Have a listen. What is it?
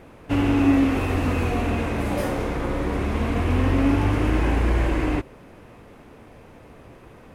LA Streets_5th and Broadway_Evening_1-EDIT
Recorded in Los Angeles, Fall 2019.
Light traffic. Buses. Garbage truck. Indistinct voices. Pedestrians.